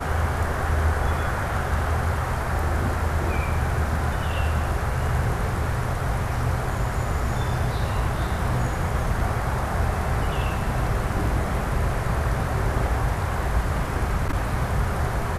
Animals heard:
Baltimore Oriole, Song Sparrow